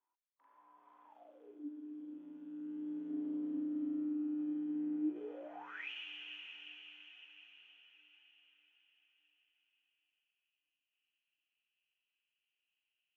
Cafetera digital accionada y capturada mediante un micrófono de contacto, la grabación fue procesada por medio de un DAW, añadiendo procesos de tiempo y frecuencia. Para realizar la edición de este sonido, se parte de que como fue captado, con un micrófono de contacto se necesitó reducir la amplitud del sonido por medio del plugin gain nativo de protools, posteriormente se le añadió mucha reverberación, por medio del plugin Valhalla y por medio de un EQ nativo se ecualizó para evitar posibles ruidos en frecuencias puntuales del sonido.